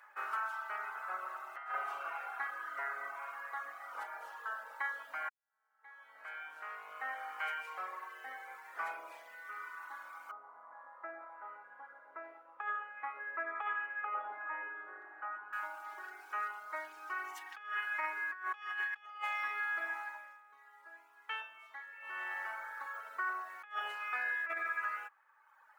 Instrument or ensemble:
solo piano